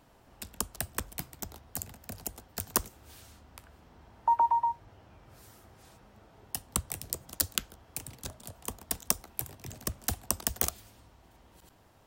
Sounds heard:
keyboard typing, phone ringing